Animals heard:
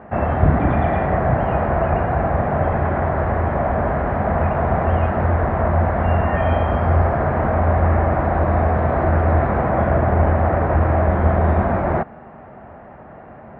American Robin, Wood Thrush